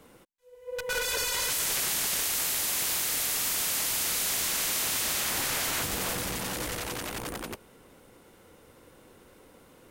cd-noise
digital noise obtained from a badly burned audio cd